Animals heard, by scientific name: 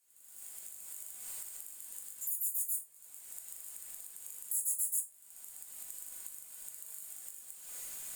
Phyllomimus inversus